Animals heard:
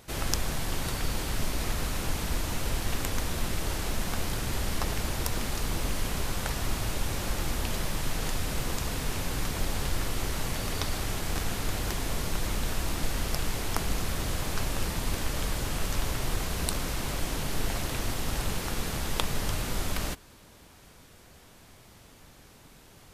Black-throated Green Warbler